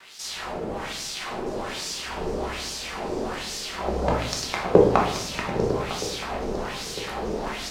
fire match
sound of a scratched on box match burning with fire
burning, fire, light, match, matches